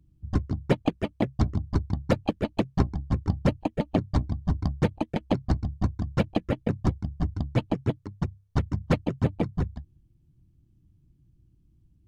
16 Bar Guitar Strum at 88bpm
(use PO-12 018)